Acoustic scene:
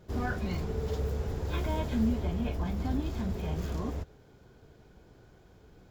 bus